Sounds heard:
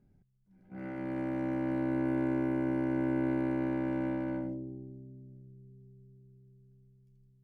bowed string instrument, musical instrument, music